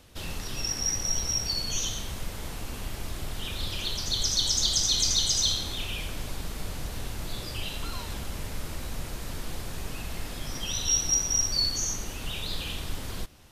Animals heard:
Black-throated Green Warbler, Ovenbird, Red-eyed Vireo, Wood Thrush, Yellow-bellied Sapsucker